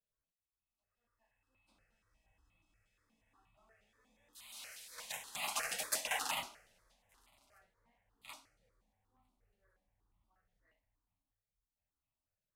Electric Sparks, Railway, A
Audio of electricity violently sparking from railroad contact with a commuter train at Milford Station, Surrey. There had been a heavy frost over night causing ice to appear on the lines and workmen were trying to de-ice them. Due to the track power lines being iced, this caused a more violent electric outburst than usual when they came in contact with a train, and this was what one sounded like as the train tried to leave the station.
An example of how you might credit is by putting this in the description/credits:
The sound was recorded using a "H1 Zoom recorder" on 25th November 2017.
electric, electricity, railroad, railway, spark, sparks, train